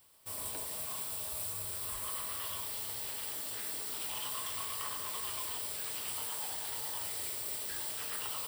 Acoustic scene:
restroom